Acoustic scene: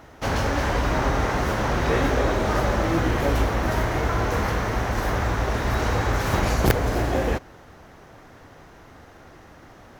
subway station